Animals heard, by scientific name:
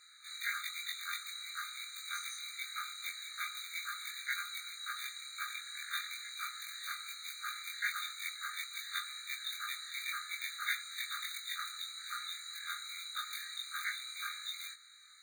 Boana faber, Physalaemus cuvieri, Sphaenorhynchus surdus